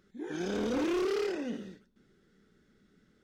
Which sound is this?
Chainsaw II
A sound chainsaw makes.
beatbox, chainsaw, cutting, machine, mouth